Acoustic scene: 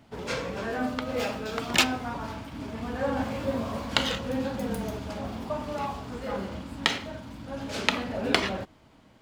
crowded indoor